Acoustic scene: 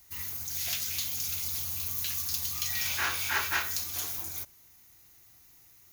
restroom